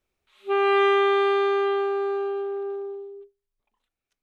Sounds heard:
wind instrument and woodwind instrument, musical instrument, music